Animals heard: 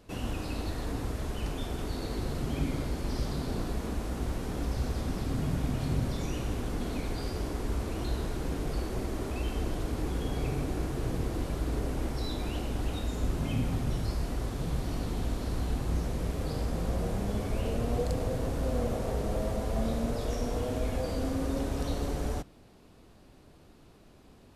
American Goldfinch, Gray Catbird